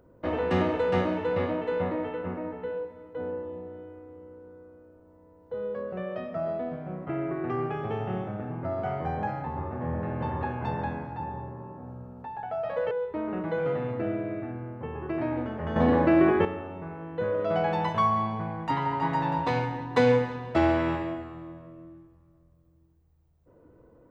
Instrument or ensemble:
solo piano